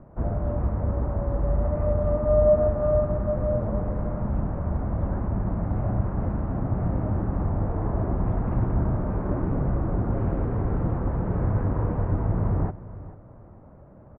Birds, people talking Spanish, bar tables, car, traffic, children. Bus.
20120324